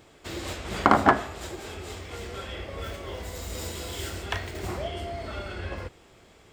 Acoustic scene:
restaurant